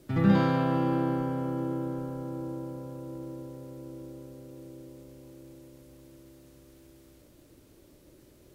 Tape Ac Guitar 7
Lo-fi tape samples at your disposal.